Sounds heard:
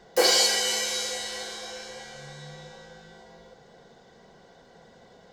crash cymbal, cymbal, percussion, musical instrument, music